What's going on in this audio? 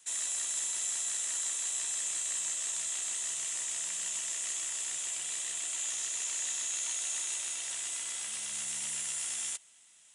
Oster76 barber clippers.